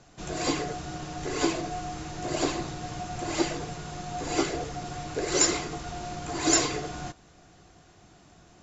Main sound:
slide rail